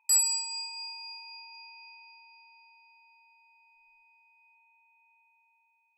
This is a windchime recorded very quietly struck with a triangle beater with a fairly cheap microphone, noise removed, and normalized to max volume without distortion. Higher note of 2.